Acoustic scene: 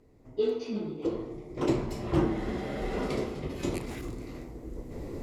elevator